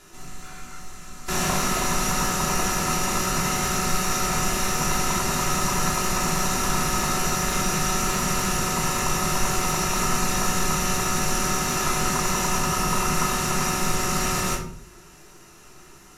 casette being loaded and rewound
Cassette tape being loaded and rewound.